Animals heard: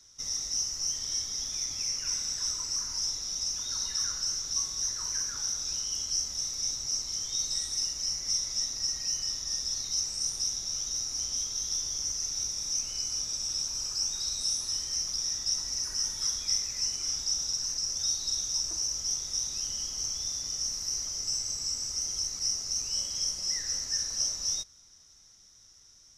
Black-faced Antthrush, Bluish-fronted Jacamar, Buff-throated Woodcreeper, Piratic Flycatcher, Thrush-like Wren, unidentified bird